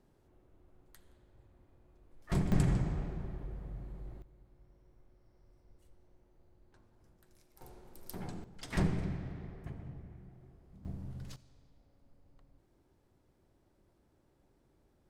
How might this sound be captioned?
Big Metallic door
Recorded this sound with a Zoom H4n pro on Silo-auto in Oporto, Portugal.
closing, door, doors, metallic-door, open, outdoor, shut, slam